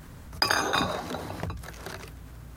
Box Of Bottles Put In FF257
Glass bottle sliding in box, glass bumping glass, glass-on-glass tinging, medium to low pitch.
glass-movement, glass-ting